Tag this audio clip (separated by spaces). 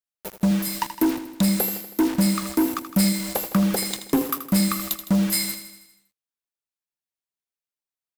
drum chillout loop lounge tribal etnic 77bpm brush downtempo